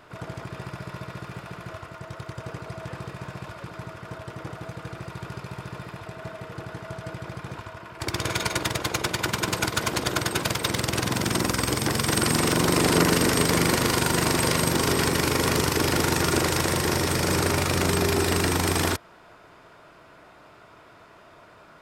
Operating a Plate Compactor
The operation of a Plate Compactor to compress some stone.
Compactor, Idling, Machine, Plate, Stone